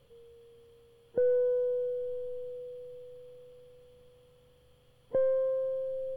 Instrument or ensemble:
electric guitar